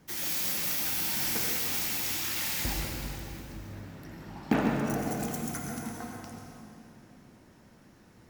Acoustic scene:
restroom